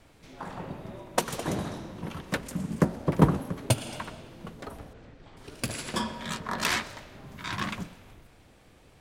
People and machinery working - Rome
Recording made during the dismantling of the facilities and stage sets assembled in the Auditorium Conciliazione, immediately after an event just finished; sounds produced by people working, voices of the workers, drones of machinery, every sound is colored by the special acoustics and reverberation of this concert hall.
Recorded with a Zoom H4n.
Registrazione effettuata durante il disallestimento degli impianti e delle scenografie montate nella sala dell'Auditorium di via della Conciliazione, subito dopo un evento appena concluso; i suoni dei lavori, le voci degli operai, i ronzii delle macchine, ogni suono è colorato dall'acustica particolare e dal riverbero di questa sala da concerti.
Registrato con uno Zoom H4n.
concert-hall, constructing, construction, drilling, field-recording, reverb, work, workers